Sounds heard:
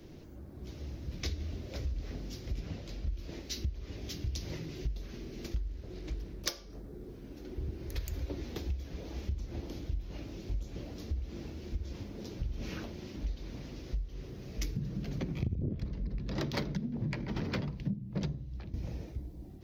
footsteps, light switch, window open close